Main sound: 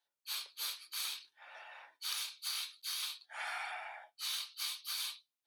sniff